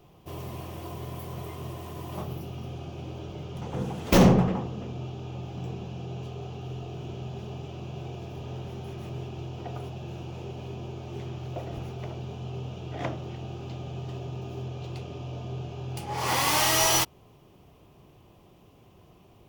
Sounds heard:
door open close, running water